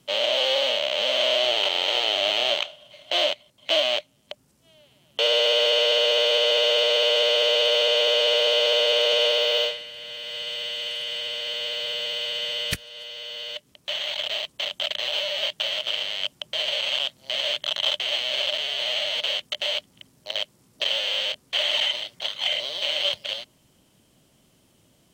It's a Winnie The Pooh stocking that sings "We Wish You A Merry Christmas" when you push it, but I decided to take one of the batteries out and see what happens. The result is rather funny. Recorded on November 27, 2011 with an iPod Touch.
low-battery, broken, slurred, speech, toy, distorted